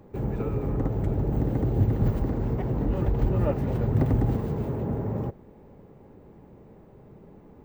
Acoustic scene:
car